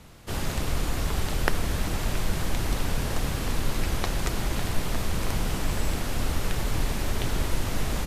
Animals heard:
Golden-crowned Kinglet